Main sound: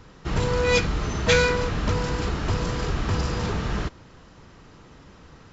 slide rail